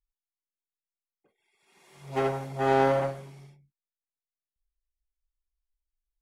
Displacement chair
chair, room